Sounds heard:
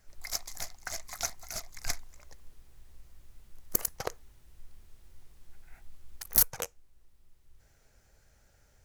liquid